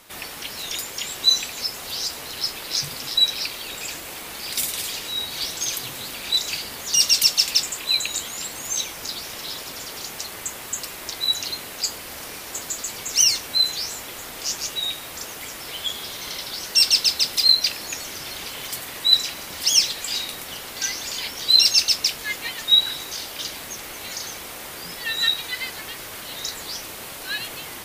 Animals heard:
Purple Grenadier, Red-cheeked Cordonbleu, Speckled Mousebird, Tawny-flanked Prinia, Thrush Nightingale